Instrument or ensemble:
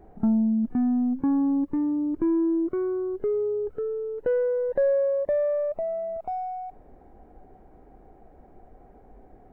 electric guitar